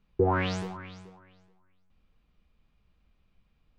wah synth sound mad with Alsa Modular Synth
synth, wah